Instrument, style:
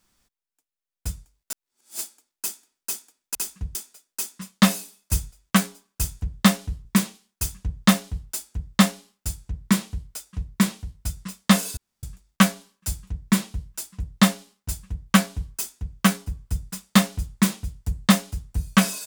drum kit, pop